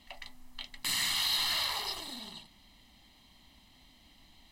I have never sabotaged someone's car tyres. I was curious and wondered how it may be feeling to puncture a tyre, so I ran a bowie knife in a old wheel I had. It wasn't so easy as I thought, had to use rather strong hand .